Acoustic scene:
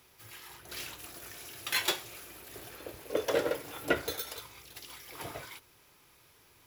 kitchen